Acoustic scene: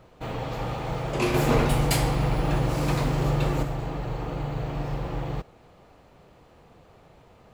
elevator